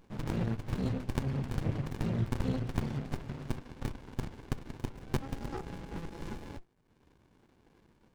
WALLA Ballpark Organ Cheering Charge
This was recorded at the Rangers Ballpark in Arlington on the ZOOM H2. The organ playing the charge song.
ballpark, baseball, charge, crowd, field-recording, music, organ, sports, walla